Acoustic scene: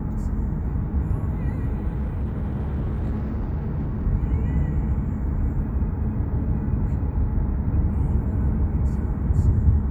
car